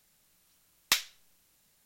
face punch
A single punch to another person.